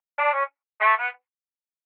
Modern Roots Reggae 14 090 Bmin A Samples
090, 14, A, Bmin, Modern, Reggae, Roots, Samples